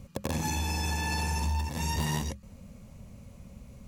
DSGNRise-int techno02short ASD lib-zoom-piezzo-stephan
techno, distorted, riser, electro, buzz